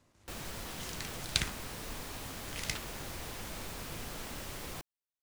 A lot of sound design effect sounds, like for breaking bones and stuff, are made from 'vegetable' recordings. Two Behringer B-1 mics -> 35% panning.
pulse, bones